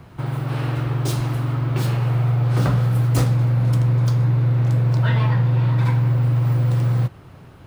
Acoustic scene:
elevator